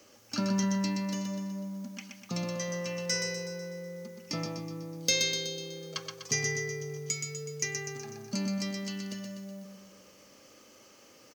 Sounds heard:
acoustic guitar, guitar, plucked string instrument, musical instrument, music